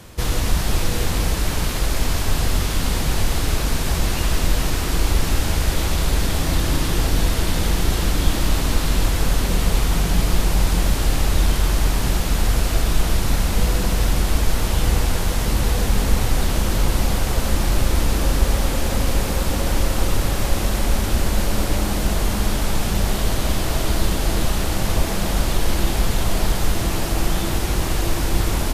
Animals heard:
Mourning Dove, Ovenbird